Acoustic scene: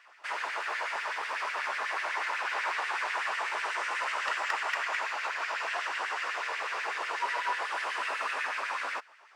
street